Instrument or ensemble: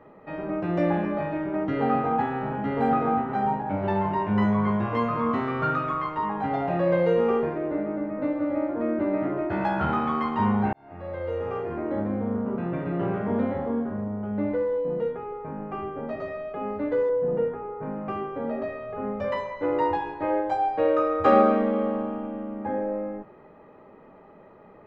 solo piano